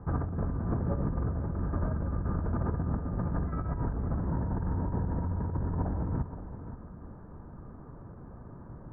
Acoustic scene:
car